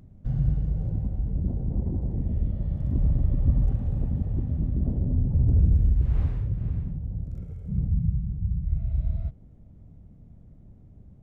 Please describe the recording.
Ambience Hell 01
A dark and hellish ambience loop sound to be used in horror games. Useful for evil areas where sinister rituals and sacrifices are being made.
ambience, sfx, video-game